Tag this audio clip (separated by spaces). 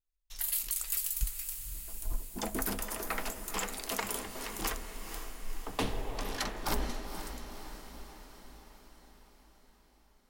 close closing door entrance keys open opening squeak